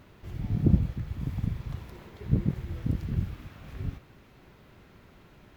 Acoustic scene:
residential area